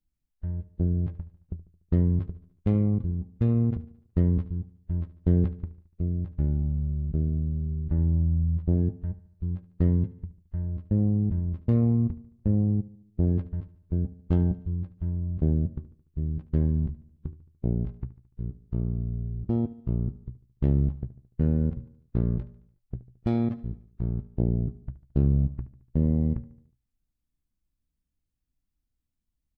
Song7 BASS Fa 3:4 80bpms
HearHear, Piano